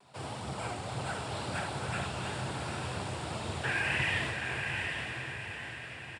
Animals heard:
Red-eyed Vireo, Unknown Mammal